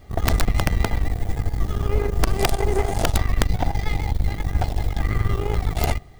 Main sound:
mosquito